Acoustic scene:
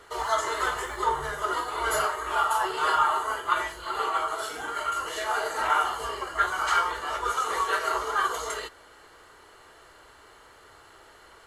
crowded indoor